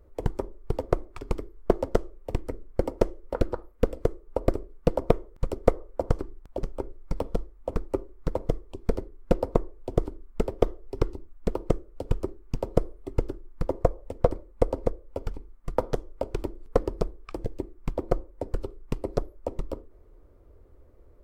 SFX - Horse - Trot
Sound of trotting horse made with cups on soft pad in old-fashioned radio show style